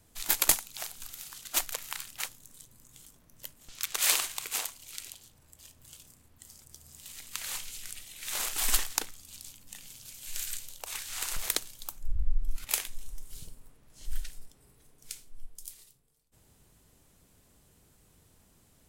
Walking on the forest crushing twigs and leaves .